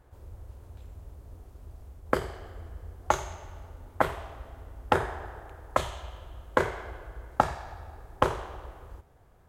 axe chopping (in the forest)
It’s two ways of recording in the forest: close and far.
And 2 areas: processed sounds and the original sound (raw).
Recorded with Zoom H6 + XYH-6 capsule, edited, equalized, normalized.
impact, forest, echo, chopping, percussion, outdoors, hit, hatchet, metal, wood, chop, reverberation, cut, tree, axe